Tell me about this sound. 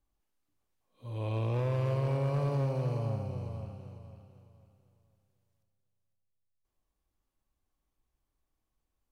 scary groan